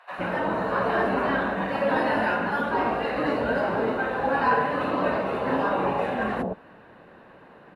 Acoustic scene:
cafe